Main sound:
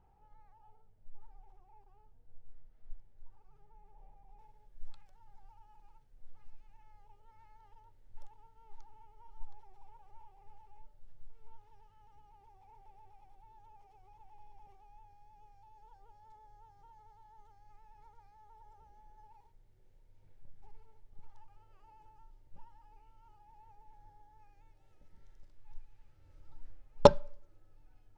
mosquito